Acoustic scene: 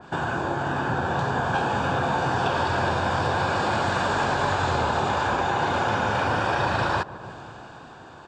residential area